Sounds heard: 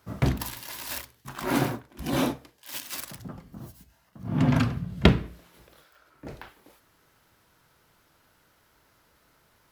footsteps, wardrobe drawer open close